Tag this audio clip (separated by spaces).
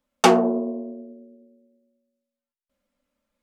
multisample drum snare velocity 1-shot